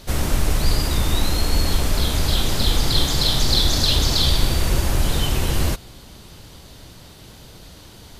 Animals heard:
Black-throated Green Warbler, Eastern Wood pewee, Ovenbird, Red-eyed Vireo